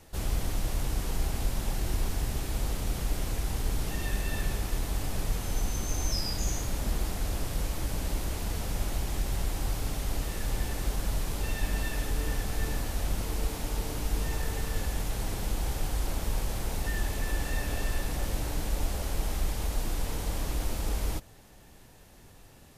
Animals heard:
Black-throated Green Warbler, Blue Jay